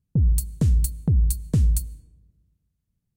I can't decide if this is house or trance. It works great in both genres. Made with a combination of LMMS and Audacity using original samples.
thanks for listening to this sound, number 67302
130, beat, bpm, break, house, loop, trance